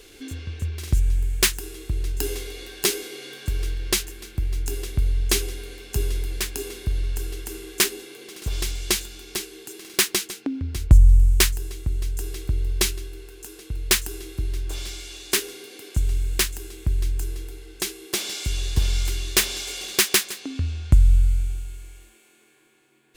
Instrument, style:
drum kit, jazz